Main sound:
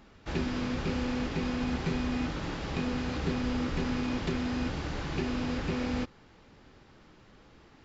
slide rail